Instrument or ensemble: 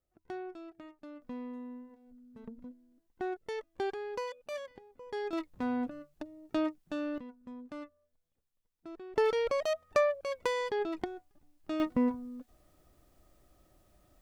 acoustic guitar